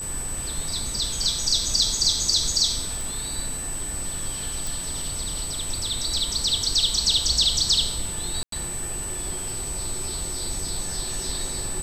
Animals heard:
Hermit Thrush, Ovenbird